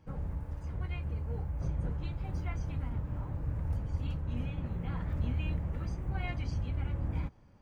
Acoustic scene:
bus